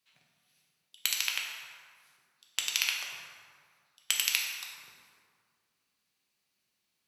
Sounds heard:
ratchet and pawl, tools, mechanisms